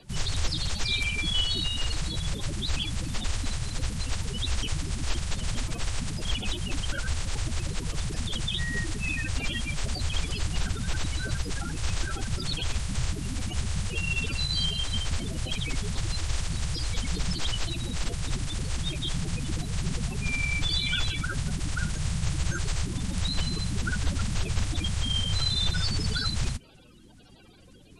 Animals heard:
American Crow, Black-and-white Warbler, Chestnut-sided Warbler, Eastern Wood pewee, Hermit Thrush, Ovenbird, Red-eyed Vireo